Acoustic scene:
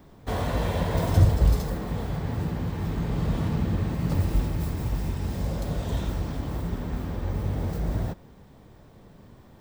car